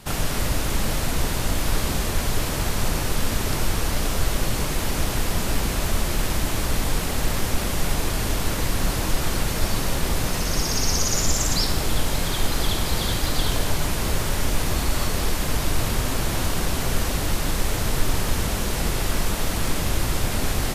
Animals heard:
Northern Parula, Ovenbird